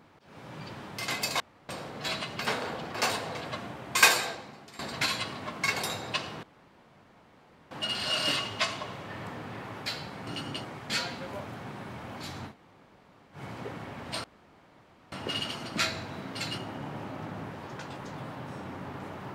Fer-Bruits2
Manipulation of metal stuff in a building site recorded on DAT (Tascam DAP-1) with a Rode NT4 by G de Courtivron.
building, iron, metal, noise, site, work